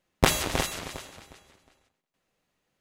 A percussive synth sound with delay.
This is part of a multisampled pack.
delay, multisample, one-shot, synth